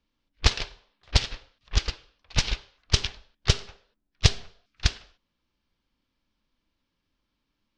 Unfolding a piece of computer paper quickly in front of a Samson Meteor USB microphone.